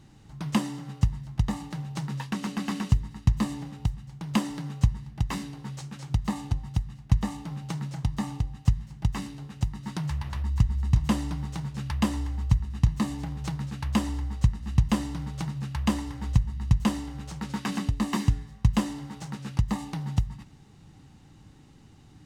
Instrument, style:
drum kit, rock